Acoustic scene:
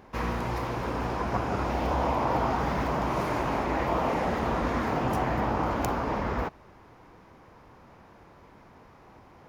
street